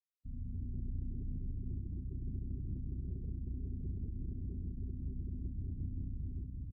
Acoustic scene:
bus